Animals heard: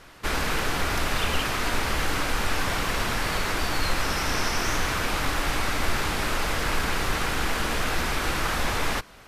Black-throated Blue Warbler, Red-eyed Vireo